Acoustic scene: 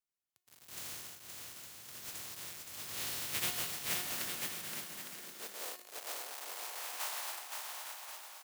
cafe